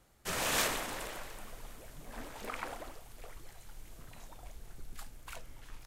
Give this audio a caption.
-Canon-ball into backyard pool